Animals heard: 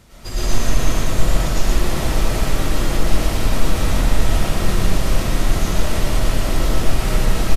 Winter Wren